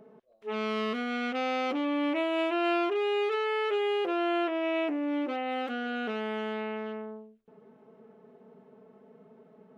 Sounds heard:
wind instrument and woodwind instrument, musical instrument, music